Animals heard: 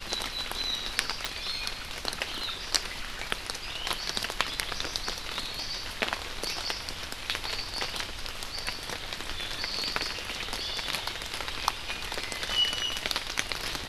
Hawaii Amakihi, Iiwi